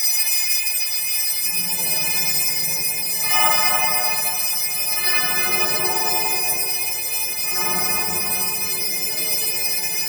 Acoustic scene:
kitchen